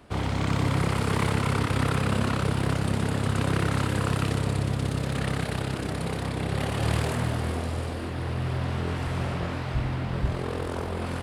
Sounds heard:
aircraft, vehicle